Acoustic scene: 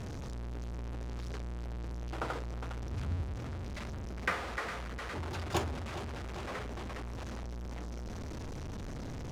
kitchen